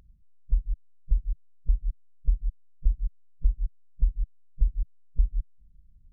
Heartbeats, increasing rhythm
A synthesized heartbeat, increasing slowly in rate. Perhaps from stress, fear or exercise? The sound was made by playing a sine wave with a very short decay, layering it and reversing it to imitate the push and pull sound of the heart.
Produced in FL Studio.
Heartbeat, rhythm, rushing, heartbeats, chest, blood, heart, valve, scared, beat, beats, panic